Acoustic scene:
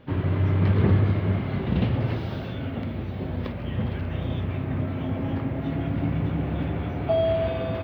bus